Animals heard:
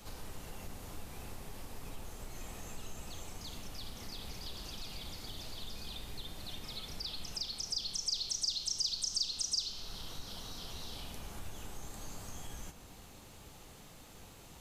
American Robin, Black-and-white Warbler, Ovenbird